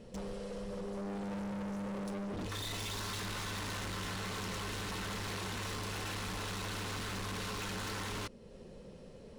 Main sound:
washing machine